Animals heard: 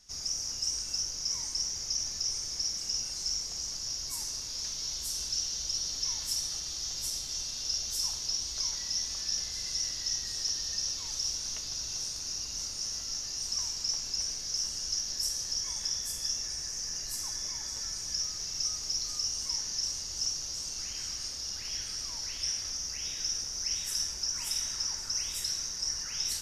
Barred Forest-Falcon, Black-faced Antthrush, Buff-throated Woodcreeper, Collared Trogon, Russet-backed Oropendola, Screaming Piha, Thrush-like Wren, unidentified bird